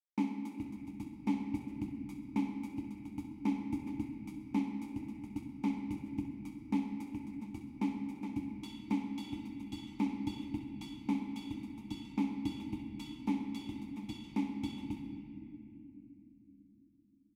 Acustic Drums simulator from Electronic drums recorded with software hydrogen.
Bateria eletronica gravada com software hydrogen
bateria, eletronic, eletronica, loop, Acustic, drums, drum-loop